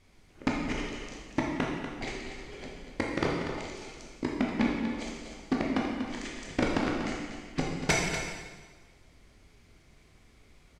Edgar Scissorhand cuts a ordinary letter paper used for printing daily stuff at the office.
crafts, hand, home, office, tools